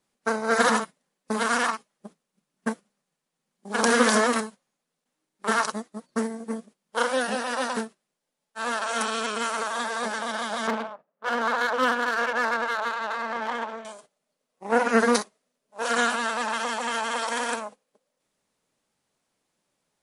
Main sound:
insect buzz